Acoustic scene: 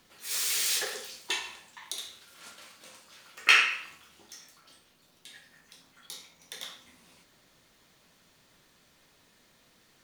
restroom